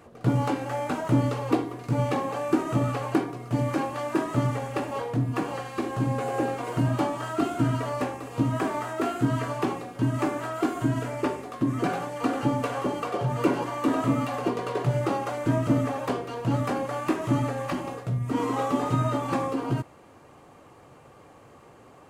Gamalat Shiha Show
2014/11/18 - Cairo, Egypt
Egyptian Center for Culture and Art : Makan
Introduction to the show.
Applause.
ORTF Couple
Music, Egypt, Cairo, Cultural-Center, Egyptian-music, Show